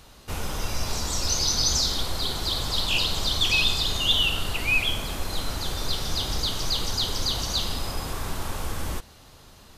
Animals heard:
American Robin, Black-capped Chickadee, Black-throated Green Warbler, Chestnut-sided Warbler, Ovenbird, Scarlet Tanager